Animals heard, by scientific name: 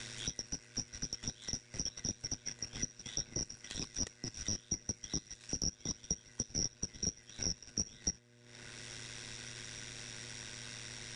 Physalaemus cuvieri, Sphaenorhynchus surdus